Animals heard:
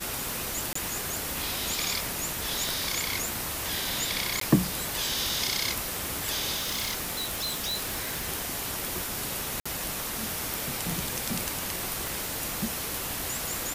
Ring-necked Dove